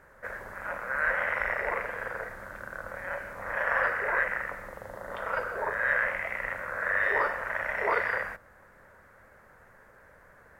Sound sample, taken during night time near a countryside pond. Frogs at their best. Some mosquitos and environment sound are also there.
Sample was taken using Rode Stereo VideoMic PRO.